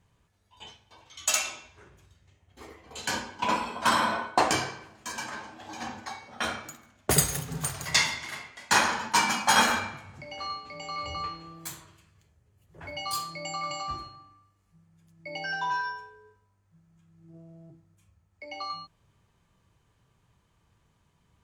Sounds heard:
cutlery dishes, phone ringing, wardrobe drawer open close